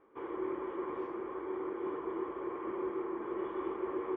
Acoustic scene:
car